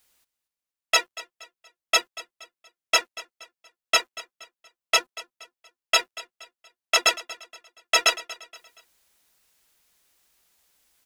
Synth ui interface click netural count down ten seconds
ui, netural, Synth, down, ten, countdown, count, click, interface, seconds